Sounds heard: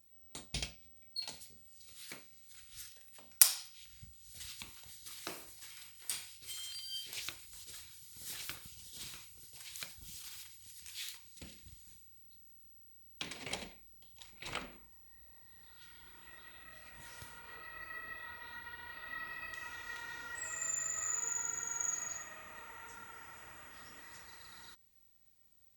door open close, footsteps, light switch, window open close